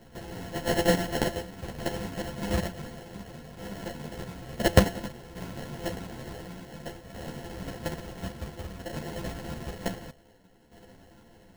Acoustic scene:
restroom